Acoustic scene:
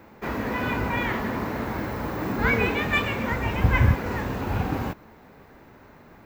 park